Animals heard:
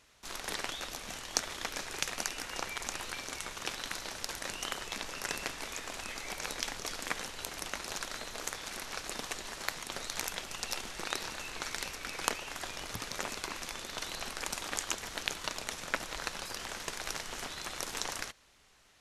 Red-billed Leiothrix